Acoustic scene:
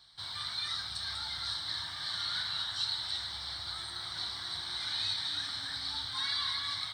residential area